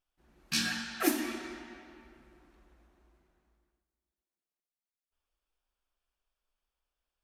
Fatal Fart
Real farts with some natural reverb. Recorded with a fucked up iPhone 7 in a disgusting screwed up pub. As always I was dead drunk and farted away on the lovely toilets there.
pub, fart, fun, ambient, human, flatulation, drunk, stink, beer, male, wow, disgusting, reverb, voice